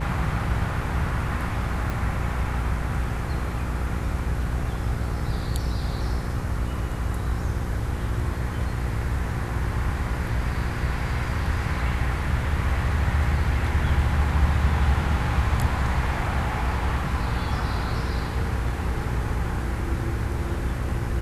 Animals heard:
Common Yellowthroat